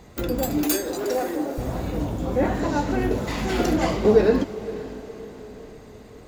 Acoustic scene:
restaurant